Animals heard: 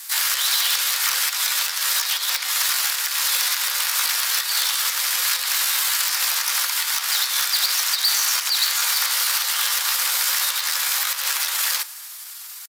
Ovenbird, Red-eyed Vireo